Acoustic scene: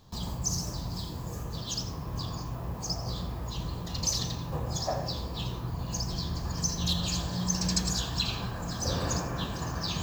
residential area